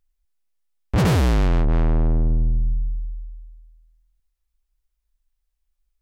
HK sawnOD Fsharp3
bass-drum, f-sharp, hardstyle, kick, kickdrum, overdrive, percussion, saw